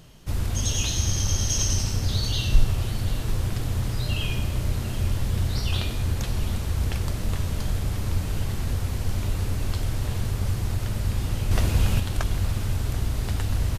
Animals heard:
Downy Woodpecker, Red-eyed Vireo